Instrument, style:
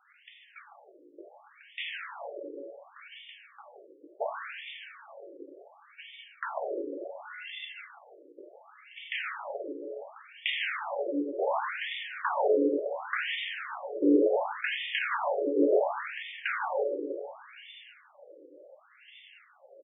drum kit, hiphop